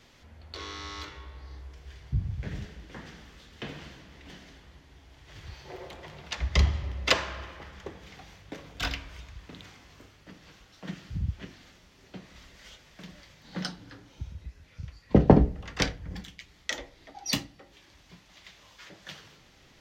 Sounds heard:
bell ringing, door open close, footsteps